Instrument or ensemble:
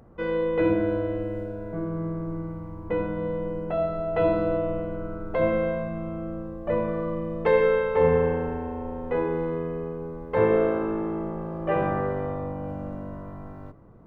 solo piano